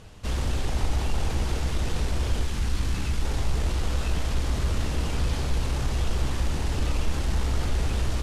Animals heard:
Hairy Woodpecker, Red-eyed Vireo